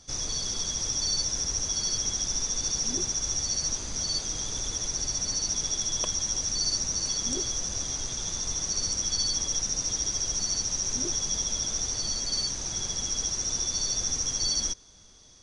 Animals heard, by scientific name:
Leptodactylus latrans